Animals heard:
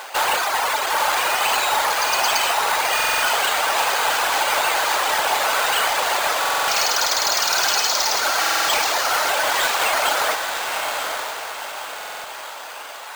American Crow, Black-throated Blue Warbler, Chipping Sparrow, Red-breasted Nuthatch